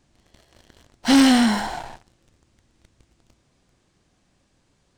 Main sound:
sigh